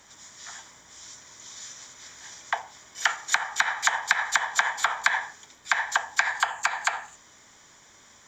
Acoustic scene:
kitchen